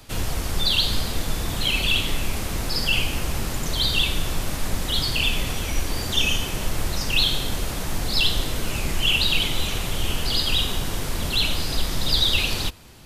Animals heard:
Black-throated Green Warbler, Eastern Wood pewee, Ovenbird, Red-eyed Vireo, Scarlet Tanager